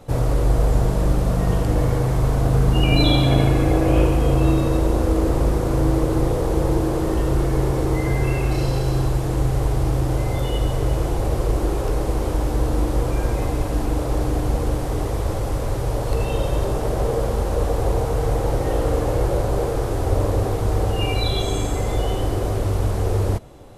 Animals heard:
Wood Thrush